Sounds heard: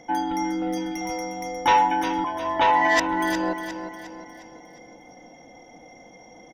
chime, bell